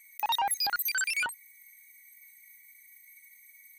Computer sounds accepting, deleting messages, granting access, denying access, thinking, refusing and more. Named from blip 1 to blip 40.
blip, sound